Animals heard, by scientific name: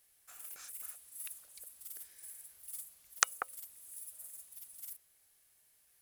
Pholidoptera griseoaptera